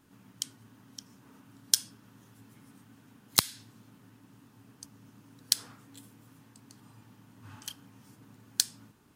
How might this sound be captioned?
Flipping knife
Knife being flipped opened and closed
knife, open